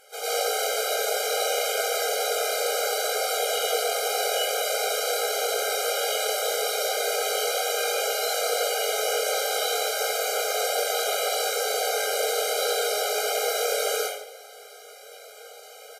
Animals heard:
Hermit Thrush, Red-eyed Vireo